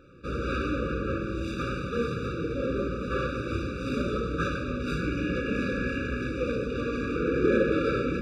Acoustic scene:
cafe